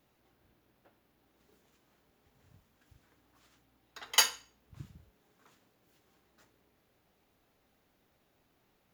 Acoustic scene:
kitchen